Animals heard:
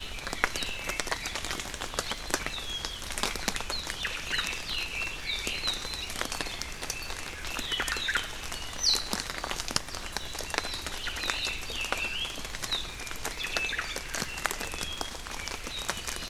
Apapane, Omao, Red-billed Leiothrix